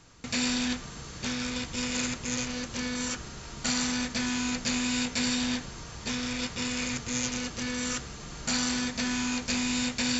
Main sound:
slide rail